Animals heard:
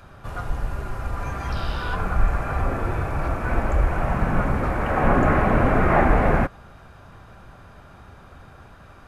Northern Cardinal, Red-winged Blackbird